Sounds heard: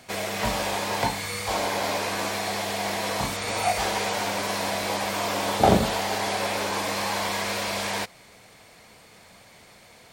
vacuum cleaner